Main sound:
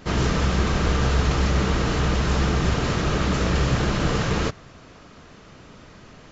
fan